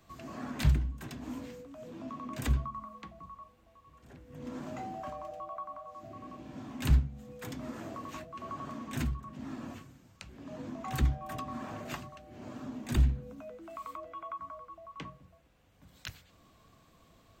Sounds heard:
bell ringing, phone ringing, wardrobe drawer open close